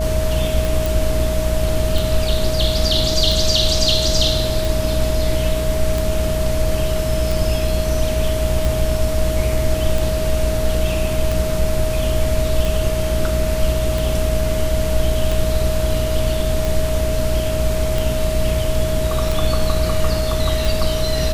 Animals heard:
Black-throated Green Warbler, Ovenbird, Red-eyed Vireo, Winter Wren, Yellow-bellied Sapsucker